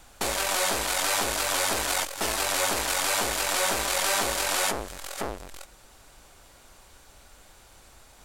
Kick Of Satan